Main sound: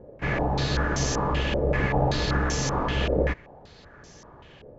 fan